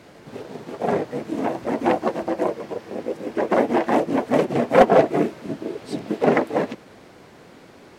waxing surfboard
Waxing a surfboard